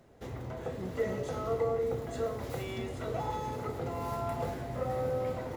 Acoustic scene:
crowded indoor